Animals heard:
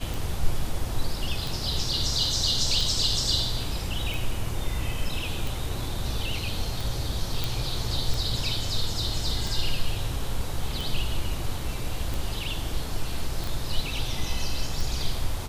Black-throated Blue Warbler, Chestnut-sided Warbler, Ovenbird, Red-eyed Vireo, Wood Thrush